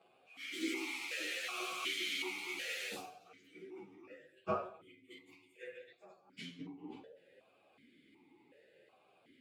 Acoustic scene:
restroom